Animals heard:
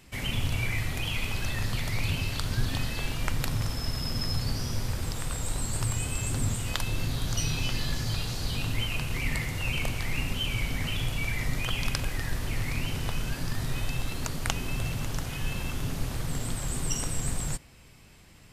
Black-and-white Warbler, Black-throated Green Warbler, Eastern Wood pewee, Ovenbird, Red-breasted Nuthatch, Rose-breasted Grosbeak